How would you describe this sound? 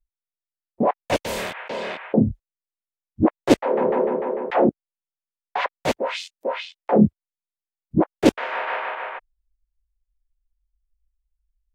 This is a synthesized bass loop I made using Ableton Live.